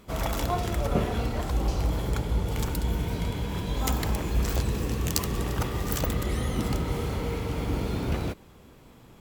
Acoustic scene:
subway station